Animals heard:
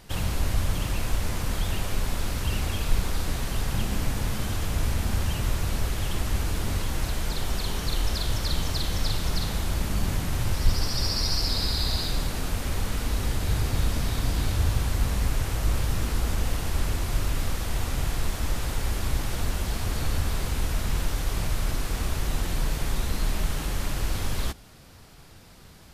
Ovenbird, Pine Warbler, Red-eyed Vireo